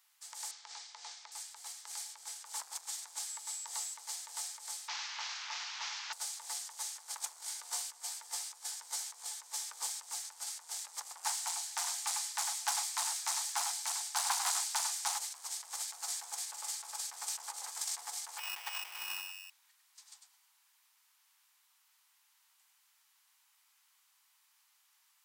drum fragments music composition toolbox